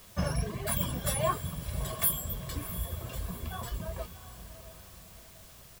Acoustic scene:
residential area